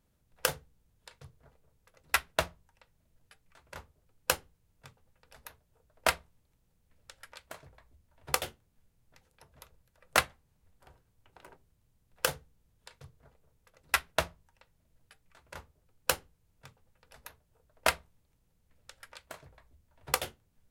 Briefcase Latch close
Stereo Recording of a briefcase latch
box, case, close, Cabinet, Briefcase, Latch